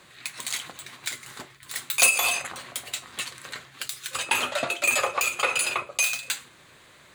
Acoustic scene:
kitchen